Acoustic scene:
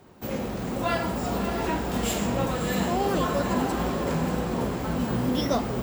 cafe